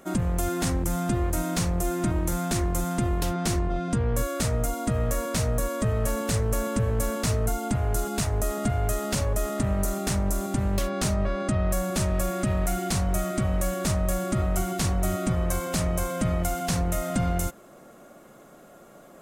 Loop Computer Feeling Good 06
A music loop to be used in fast paced games with tons of action for creating an adrenaline rush and somewhat adaptive musical experience.
battle, game, gamedev, gamedeveloping, games, gaming, indiedev, indiegamedev, loop, music, music-loop, victory, videogame, Video-Game, videogames, war